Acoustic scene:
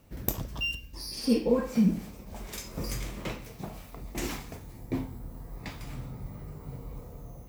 elevator